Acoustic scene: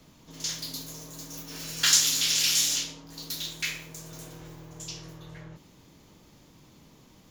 restroom